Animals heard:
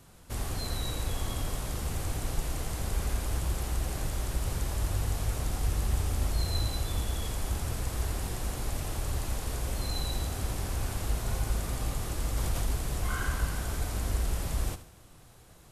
Black-capped Chickadee, Red-bellied Woodpecker